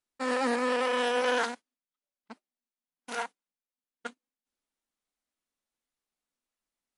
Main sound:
insect buzz